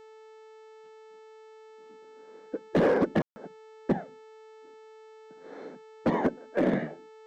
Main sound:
cough